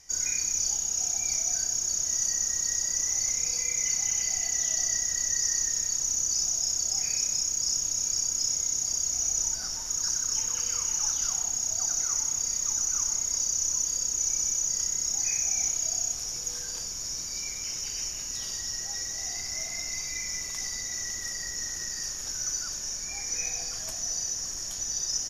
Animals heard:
Black-faced Antthrush, Buff-breasted Wren, Gray-fronted Dove, Hauxwell's Thrush, Rufous-fronted Antthrush, Spot-winged Antshrike, Striped Woodcreeper, Thrush-like Wren, unidentified bird